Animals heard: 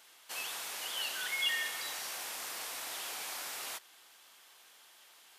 Rose-breasted Grosbeak, Wood Thrush